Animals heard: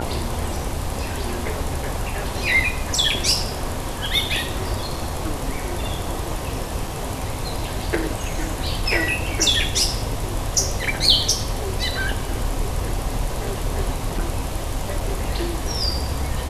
Gray Catbird